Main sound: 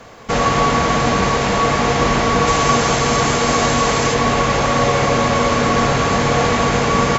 fan